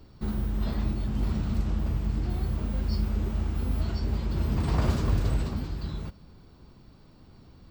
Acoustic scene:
bus